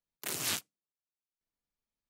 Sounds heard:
tearing